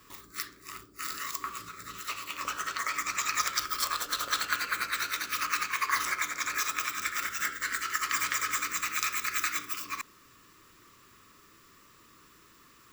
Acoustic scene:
restroom